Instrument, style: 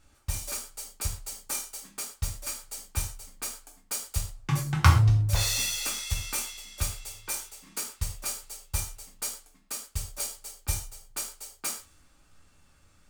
drum kit, neworleans